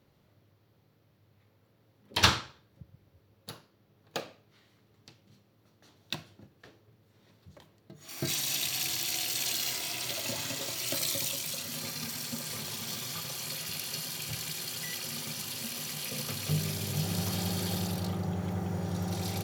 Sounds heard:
door open close, light switch, microwave, running water